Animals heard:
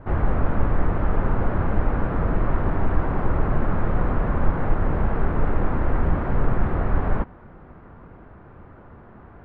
Black-throated Green Warbler